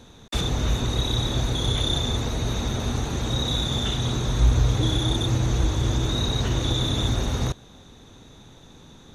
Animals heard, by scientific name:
Hapithus saltator